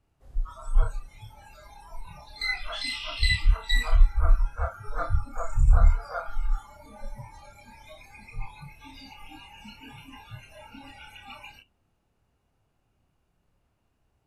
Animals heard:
Blue Jay, Canada Goose, Northern Flicker, Red-winged Blackbird